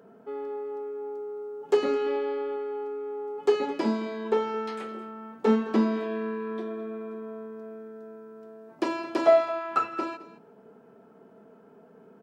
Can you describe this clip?
Piano tuning, bringing two or three strings into unison.